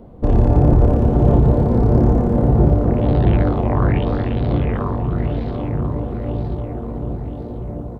Deepened Hit
A hit taken from a mid track break in one of my recent works. It's 2 bass synths compressed and processed, with a harmonic ambient tone, and a 303 stab which is processed, delayed and stretched in the middle for continuity and good taste.
synthetic, hit, power, soundscape, textured, bass, processed, compressed, bed